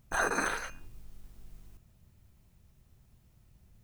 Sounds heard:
dishes and pots and pans, domestic sounds and home sounds